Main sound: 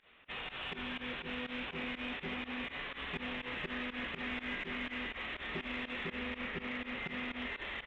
slide rail